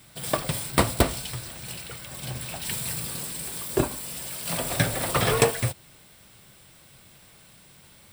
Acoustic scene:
kitchen